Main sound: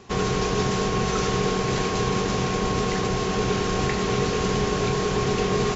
pump